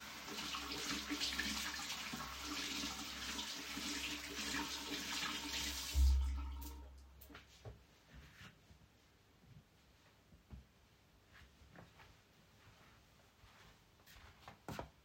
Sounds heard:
footsteps, running water